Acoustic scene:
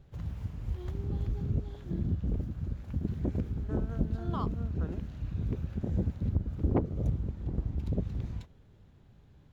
street